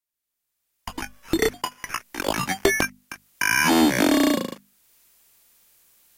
A short sample from a speak and spell toy that I've circuit bent, recorded into my computer via the headphone output of the toy.
toy, bent, circuit